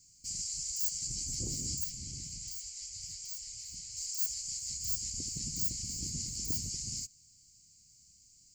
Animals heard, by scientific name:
Ephippiger diurnus